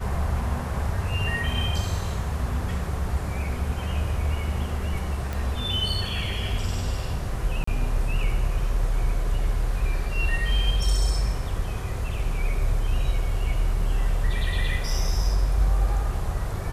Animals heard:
American Robin, Wood Thrush